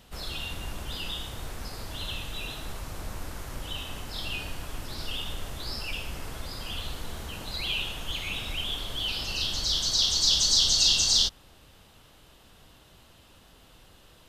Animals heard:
Black-throated Green Warbler, Ovenbird, Red-eyed Vireo, Scarlet Tanager